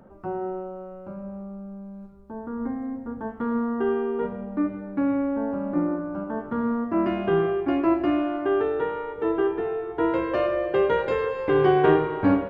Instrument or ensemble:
solo piano